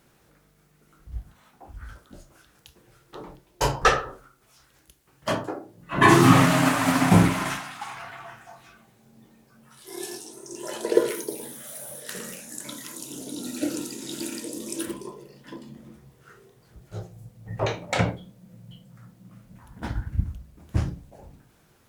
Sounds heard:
door open close, footsteps, running water, toilet flushing